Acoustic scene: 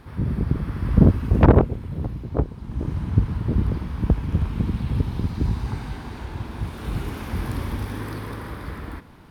residential area